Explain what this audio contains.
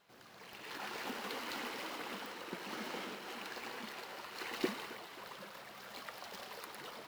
A quiet seaside environment in my childhood city İzmir's Karaburun village. You may hear the seagulls in the distance.